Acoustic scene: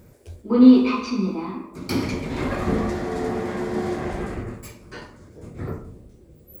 elevator